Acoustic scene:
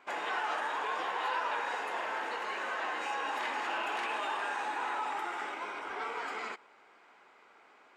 subway station